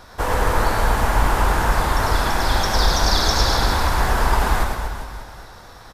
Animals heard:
Ovenbird, Red-eyed Vireo